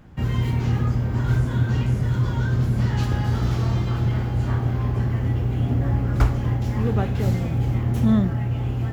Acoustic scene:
cafe